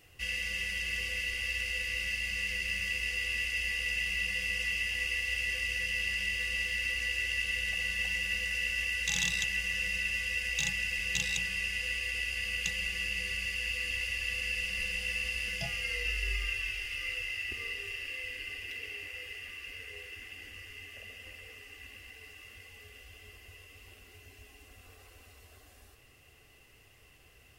A Quantum hard drive manufactured in 1998 close up; spin up, writing, spin down.